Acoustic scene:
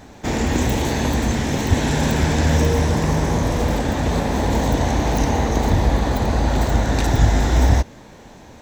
street